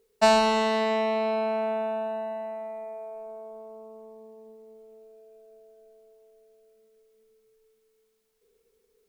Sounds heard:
keyboard (musical), musical instrument, music